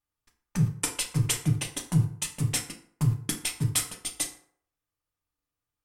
A lofi beatbox percussion loop at 98 BPM.